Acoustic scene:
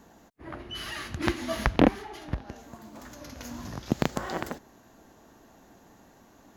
crowded indoor